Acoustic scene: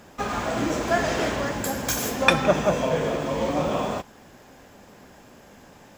restaurant